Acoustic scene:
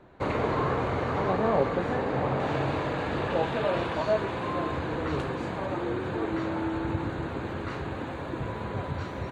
street